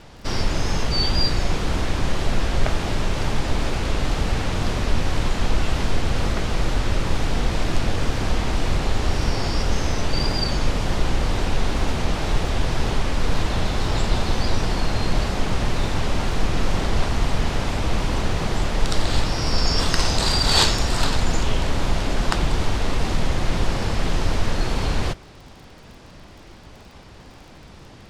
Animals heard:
Black-throated Green Warbler, Yellow-rumped Warbler